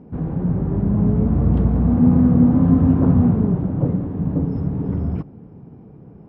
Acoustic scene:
bus